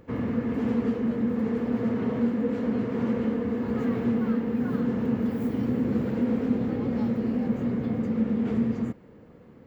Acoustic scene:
subway